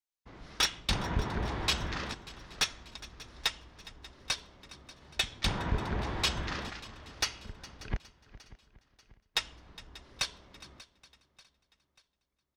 sonicpostcards-SGFR-léandre,yaël
sonicpostcards produced by the students of Saint-Guinoux
france, saint-guinoux, sonicpostcards